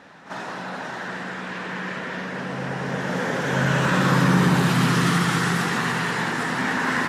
Road Noise 2
A busy highway in a city